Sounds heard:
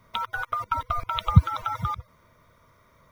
telephone, alarm